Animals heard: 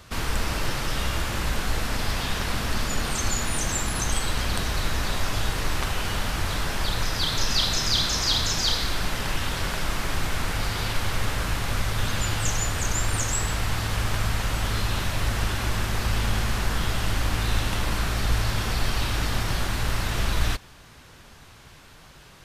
Blackburnian Warbler, Ovenbird, Red-eyed Vireo